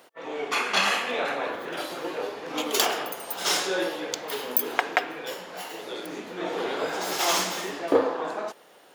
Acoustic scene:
restaurant